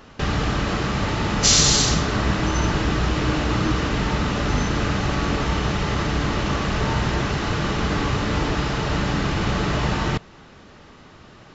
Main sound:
fan